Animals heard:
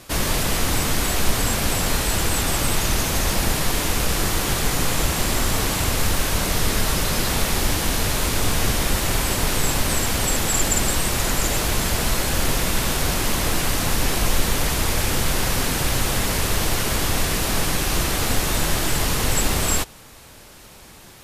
Golden-crowned Kinglet, Mountain Chickadee, Yellow-rumped Warbler